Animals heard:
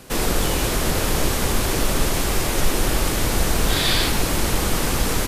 American Robin, Steller's Jay